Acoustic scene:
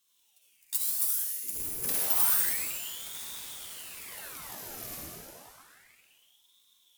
kitchen